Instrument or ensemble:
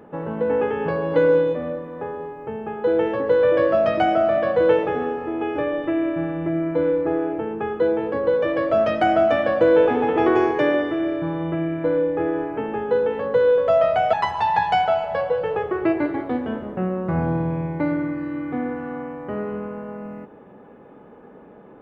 solo piano